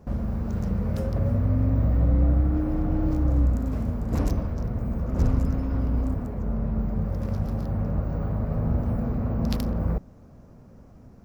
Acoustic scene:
bus